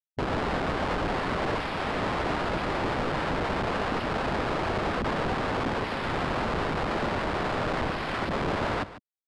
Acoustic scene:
residential area